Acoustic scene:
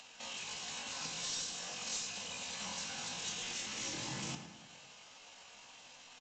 kitchen